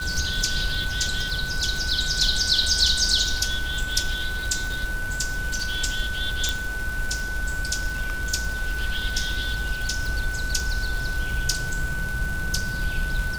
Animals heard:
Black-capped Chickadee, Ovenbird, Red-eyed Vireo